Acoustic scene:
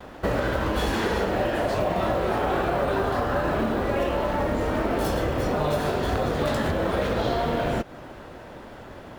crowded indoor